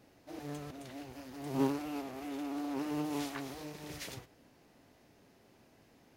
Buzzing sound of a bumblebee (Bombus terrestris). Recorded with mobile phone.
insect, wings, bee, buzzing, bumble, buzz, wasp, bumblebee, flying, nature